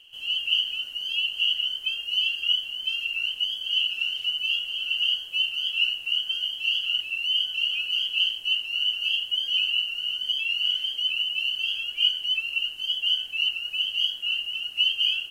These were recorded May 26 2007, about two weeks after the first spring peepers (Pseudacris crucifer) were heard in the area. A dog in a distant garden can be heard barking a couple of times in this recording, but if anyone needs a clean recording I can probably find another, similar-length section of the original without extraneous sound. Or it could probably be edited out without too much trouble.
spring-peepers, tree-frogs, forest, night, pseudacris-crucifer, cape-breton